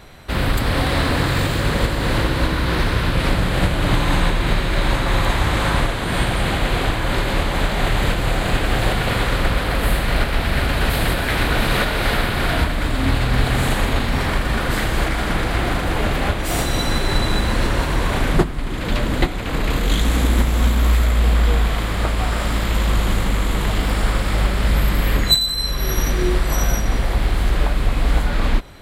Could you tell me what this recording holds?
Canon Street - Routemaster bus journey
soundscape, london, ambience